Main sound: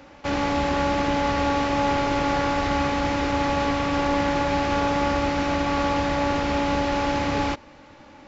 fan